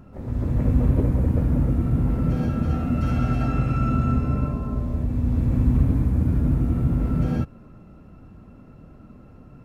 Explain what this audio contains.
4 channels horror sound created by Audacity
horror, channels